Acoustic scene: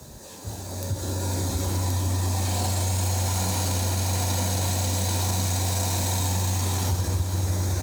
kitchen